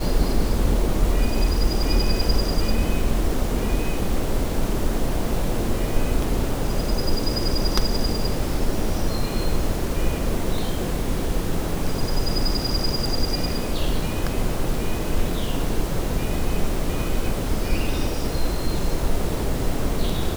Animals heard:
Black-throated Green Warbler, Blue-headed Vireo, Dark-eyed Junco, Red-breasted Nuthatch, Yellow-rumped Warbler